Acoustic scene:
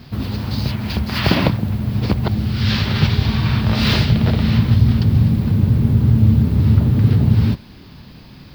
car